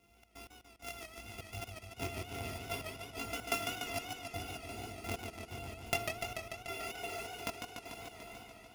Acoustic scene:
kitchen